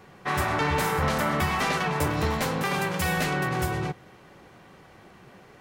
OHC 495 - Clouds
Clouds Acoustic Electronic Guitar Flying Glitch Experimental Vocoder
Electronic, Flying, Acoustic, Clouds, Vocoder, Guitar, Glitch, Experimental